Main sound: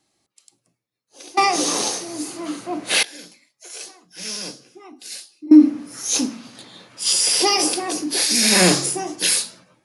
sniff